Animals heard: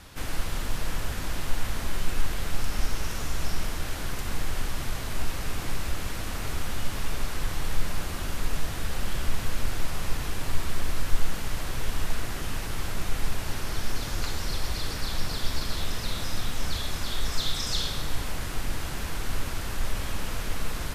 Northern Parula, Ovenbird